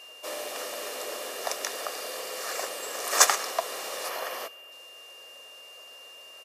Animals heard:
Black-and-white Warbler